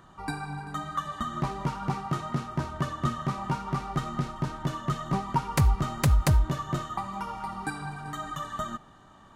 Intro Synth
Ambient looping synth with electronic ambient sound over the top, some drums for depth, could be useful as an intro or spacer in a track
drums, intro, piano, synth